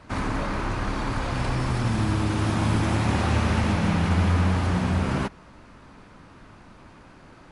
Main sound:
truck